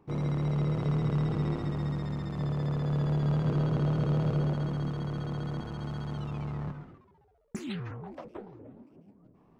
a robot tank takes aim and fires.
3 synthesizers used, subtractive synthesis and a graintable synth for the shot. Mastertrack edited with an EQ.
cannon, future, gun, laser, robot, science-fiction, shot, tank, war